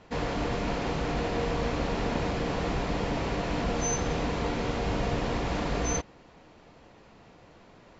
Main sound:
fan